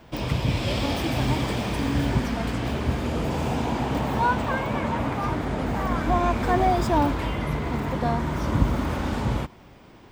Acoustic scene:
residential area